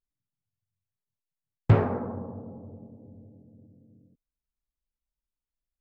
timpano, 71 cm diameter, tuned approximately to F.
played with a yarn mallet, about 1/4 of the distance from the center to the edge of the drum head (nearer the center).